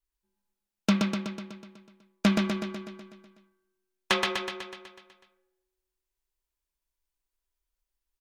50 Timbales Hits
50 timbales samples in about a minute fifteen. Just single samples, not a beat or loops et cetera.
bongo, boom, conga, rasta, kettle-drum, jungle, fill, percussion, bank, reggae, slap